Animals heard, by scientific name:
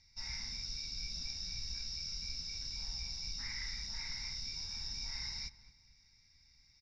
Boana albopunctata